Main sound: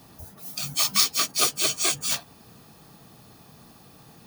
sniff